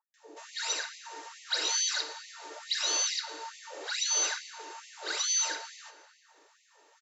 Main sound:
slide rail